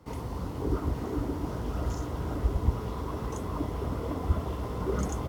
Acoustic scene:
subway